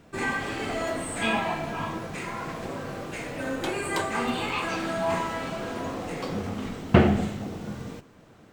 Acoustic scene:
elevator